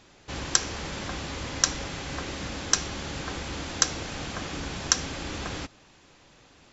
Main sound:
valve